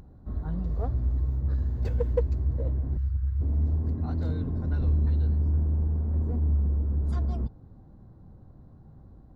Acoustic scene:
car